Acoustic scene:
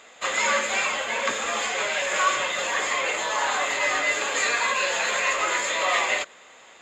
crowded indoor